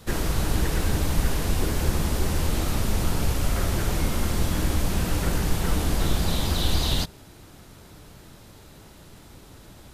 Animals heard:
Ovenbird